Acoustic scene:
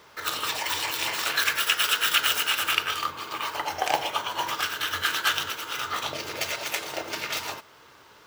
restroom